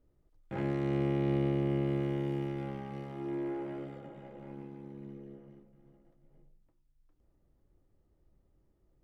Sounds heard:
bowed string instrument, musical instrument, music